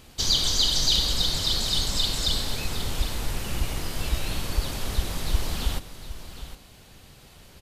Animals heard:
Blackburnian Warbler, Eastern Wood pewee, Ovenbird, Red-eyed Vireo, Ruffed Grouse